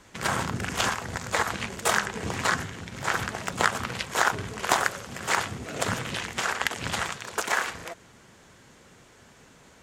Footsteps on rocky surface